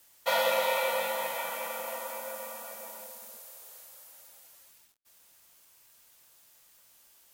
MFRP CYMBAL STRIKE 001
A very nice cymbal strike in stereo. There's a slight remnant of the kick drum on the attack but this should be unnoticeable in your mix. Neumann TLM103 x2 with Millennia Media HV-3D preamp.
cymbal, drums, stereo, strike